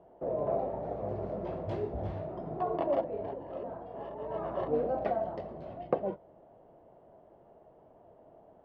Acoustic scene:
restaurant